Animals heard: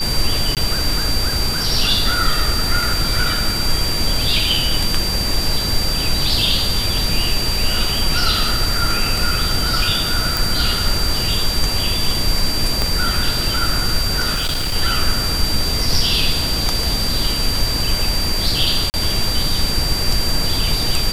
American Crow, Great Crested Flycatcher, Red-eyed Vireo